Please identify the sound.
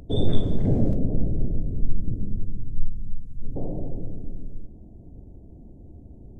Sub Sul FONDO
Submarine touching bottom of the ocean. Something slow heavy and metallic sit in its final position, creaks, metal stress, muffled sound.
bottom, metallic, muffled, ocean-heavy, touching